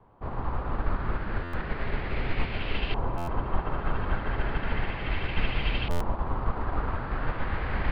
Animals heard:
Red-breasted Nuthatch